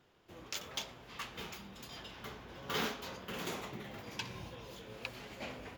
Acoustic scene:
restaurant